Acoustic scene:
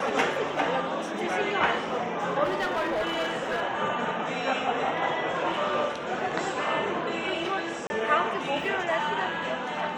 cafe